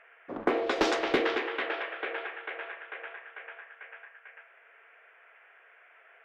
loop filtrator1
filtered percussion loop with fx